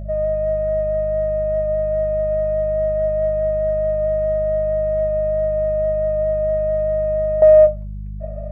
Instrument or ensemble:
ocarina